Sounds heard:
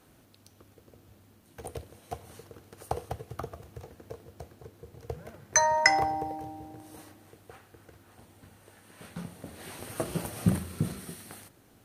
keyboard typing, phone ringing